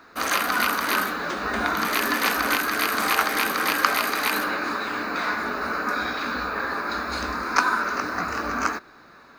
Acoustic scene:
cafe